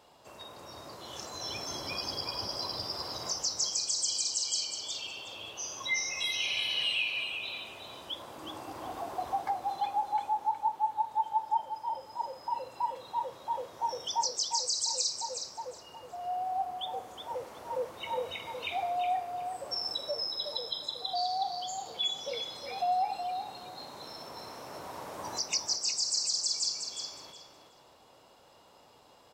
pine lake SF may2017
Pine Lake San Francisco 5/2017
field-recording, spring, forest, birdsong, ambiance, nature, bird, ambience, ambient, birds